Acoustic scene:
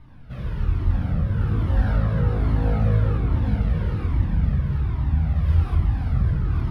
residential area